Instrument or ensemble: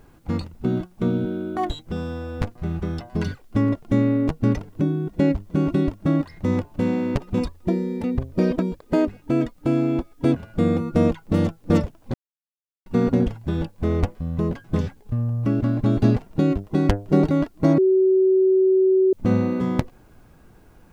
acoustic guitar